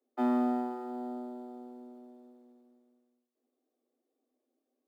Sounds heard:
acoustic guitar, guitar, plucked string instrument, musical instrument, music